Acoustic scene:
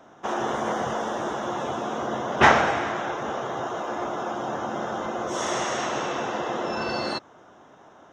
subway station